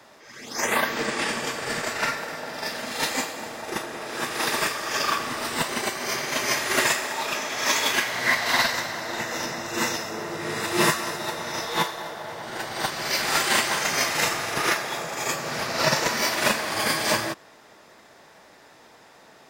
I was testing some VSTis and VSTs and recorded these samples. Some Audition magic added.
More and more reverberation and delay both forward and backward.
echoes, horror, noise, reverberation